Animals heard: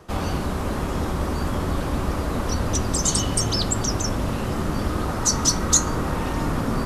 Rufous-capped Warbler